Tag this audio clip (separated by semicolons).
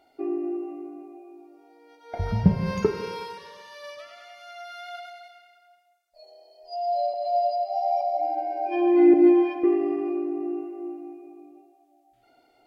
Aalbers; Music; Soundscapes; Sagrera; SaraFontan; OST; Calidoscopi19